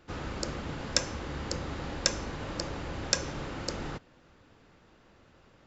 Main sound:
valve